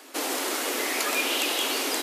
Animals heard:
Red-winged Blackbird, Swainson's Thrush